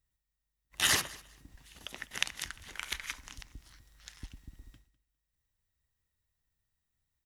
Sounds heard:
crumpling and crinkling, tearing